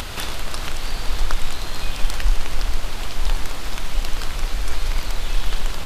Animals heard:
Eastern Wood pewee